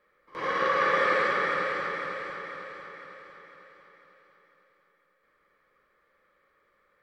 Monster Sigh in Cave
A monster breathing in a cave. Recorded and edited with Audacity.